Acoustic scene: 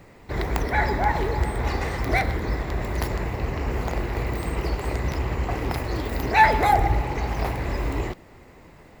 park